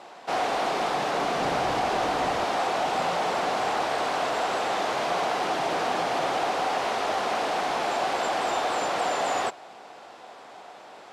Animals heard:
Golden-crowned Kinglet